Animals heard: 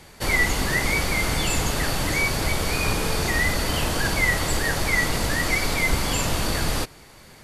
Yellow-backed Oriole